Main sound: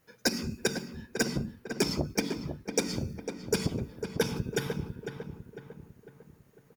cough